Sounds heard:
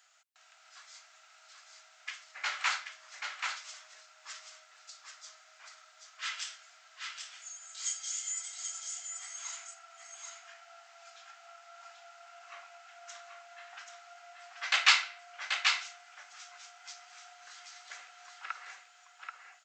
door open close, footsteps, keychain